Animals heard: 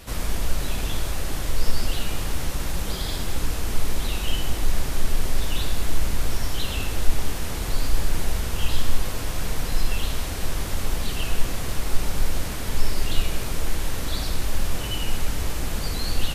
Red-eyed Vireo